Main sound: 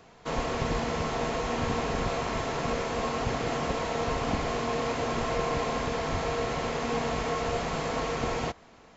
fan